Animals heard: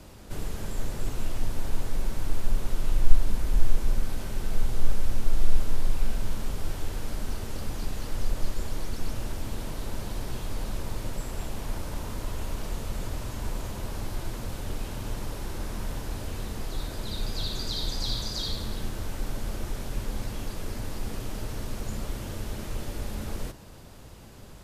Black-and-white Warbler, Nashville Warbler, Ovenbird